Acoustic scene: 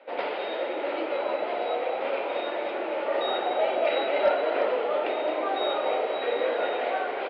subway station